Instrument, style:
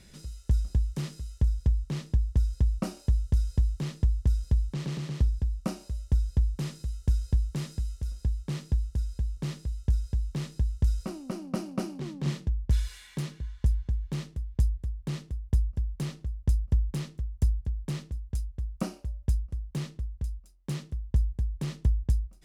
drum kit, rock